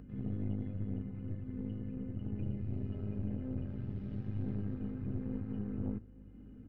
cine background10
spooky, deep, music, soundscape, space, film, ambience, ambient, mood, sci-fi, pad, scary, background, movie, dark, hollywood, atmosphere, thiller, suspense, dramatic, drone, thrill, drama, trailer, horror, cinematic, background-sound